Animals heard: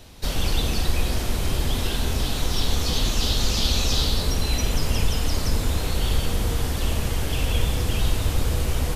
Eastern Wood pewee, Indigo Bunting, Ovenbird, Red-eyed Vireo, Winter Wren